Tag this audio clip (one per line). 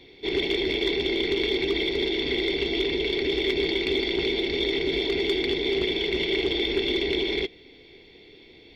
pulley
Bad
stethoscope
sound